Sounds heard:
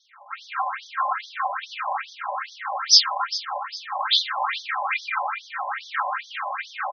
bird vocalization and bird call and bird song, bird, wild animals, animal